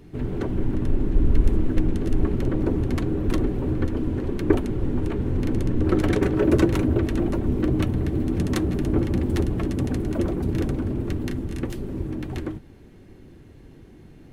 Cart RBR 3
A wooden book cart rolls on a wooden library room floor.
cart, field-recording, library, roll, wood